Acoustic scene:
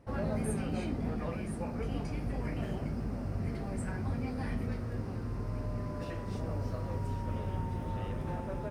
subway